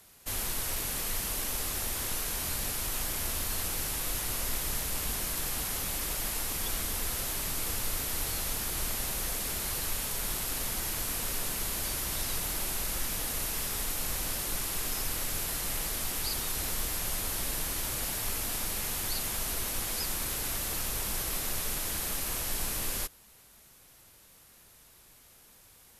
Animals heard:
Hawaii Amakihi